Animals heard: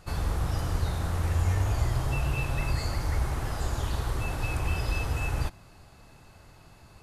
Tufted Titmouse, unidentified bird